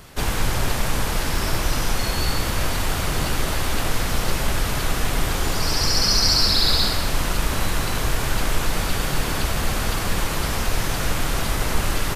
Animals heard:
Black-throated Green Warbler, Dark-eyed Junco, Pine Warbler